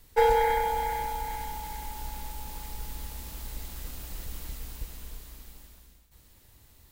PliersBottom3a-SM58-2ftAway-Pitch-1-Formant-4
I struck the bottom of a wire suspended 9 1/2-inch pressed steel commercial mixing bowl.
I struck the bowl's bottom with a pair of 8-inch Channellock steel pliers.
The audio was recorded through a Shure SM58 stage microphone, through a Roland VT-3 Voice Transformer into Audacity.
The main Pitch in the VT-3 were set down by approximately 20% of an octave.
The Formants on the VT-3 were set down by approximately 80% of an octave.
Detune, Formant, Pitch